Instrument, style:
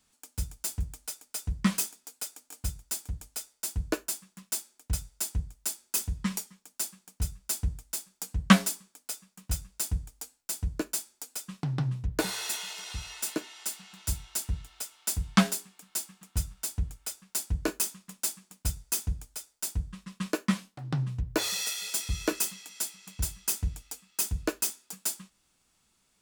drum kit, afrocuban